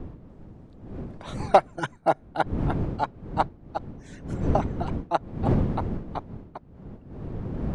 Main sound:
laughter